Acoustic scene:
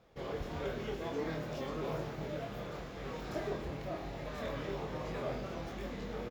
crowded indoor